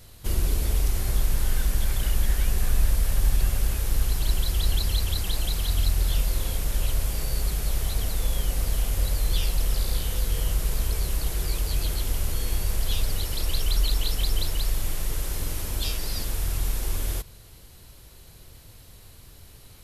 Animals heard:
Eurasian Skylark, Hawaii Amakihi